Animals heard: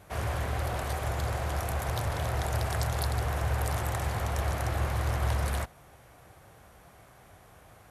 Black-capped Chickadee